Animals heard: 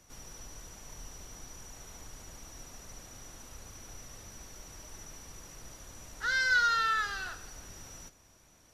Hadada Ibis